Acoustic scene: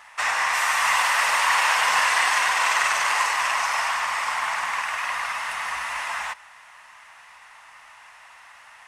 street